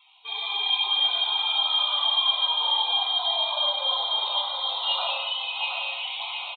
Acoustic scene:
subway station